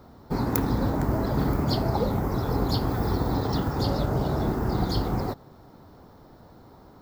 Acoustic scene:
park